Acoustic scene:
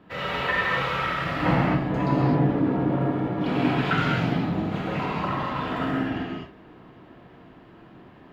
kitchen